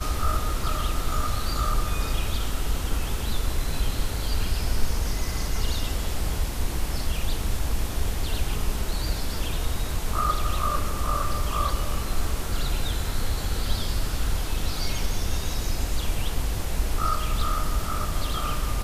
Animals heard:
Black-throated Blue Warbler, Common Raven, Eastern Wood pewee, Hermit Thrush, Northern Parula, Red-eyed Vireo